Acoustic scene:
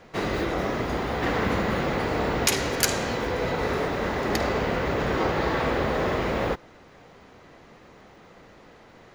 crowded indoor